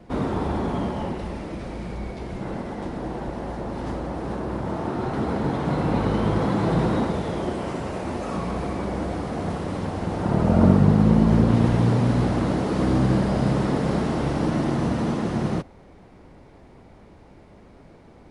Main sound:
ship or boat